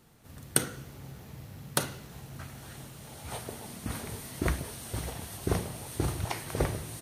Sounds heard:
footsteps, light switch